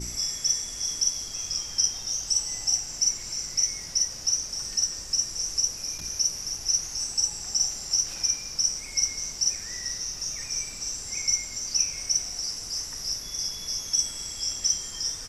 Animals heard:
Amazonian Grosbeak, Black Caracara, Hauxwell's Thrush, Little Tinamou, Plumbeous Antbird, Ruddy Pigeon, Thrush-like Wren